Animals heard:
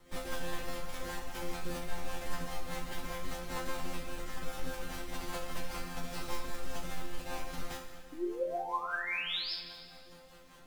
Black-throated Blue Warbler